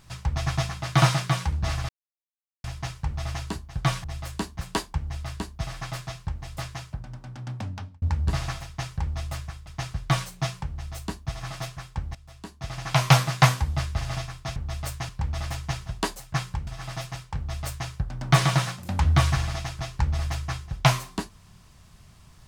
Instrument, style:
drum kit, latin